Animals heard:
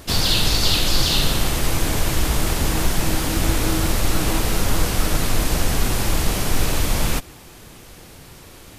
Ovenbird